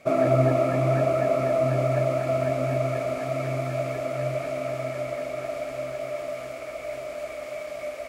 1022 solar modseq
semi-generative melodic analog sequence drenched in delay and reverb.
key of C pentatonic minor, 96bpm.
Moog Matriarch sequenced by Intellijel Metropolis, filtered by SSF Stereo Dipole and reverb by Noise Engineering Desmodus Versio.
minimally post-processed in Ableton with compression, eq, and transient control.
ambient, melodic, modular, pretty, synthesizer